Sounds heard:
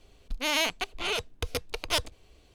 squeak